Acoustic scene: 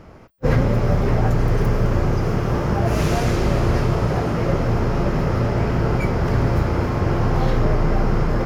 subway